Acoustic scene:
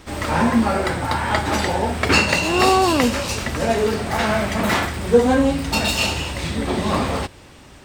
restaurant